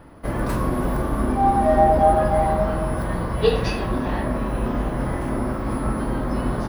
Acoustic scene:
elevator